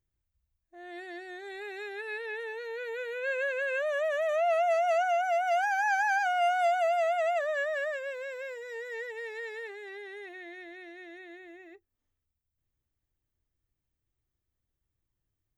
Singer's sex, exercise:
female, scales